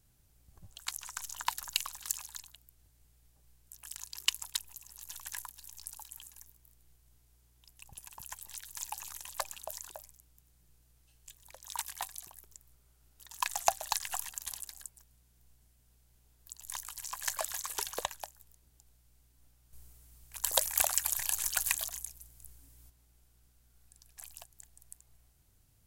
Jello Squish
Bowl of Jello being sloshed around. Raw audio recorded with Audio-Technica AT2035. No effects added.
squelch, water, mush, wet, slosh, liquid, shake, food, spurt, jello, squish, gross, gelatin, stir, squash, slimy, goo, mushy, splat